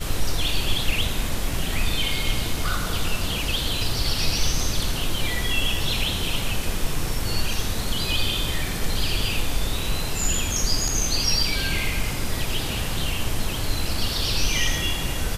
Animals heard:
American Crow, Black-throated Blue Warbler, Black-throated Green Warbler, Brown Creeper, Eastern Wood pewee, Ovenbird, Red-eyed Vireo, Wood Thrush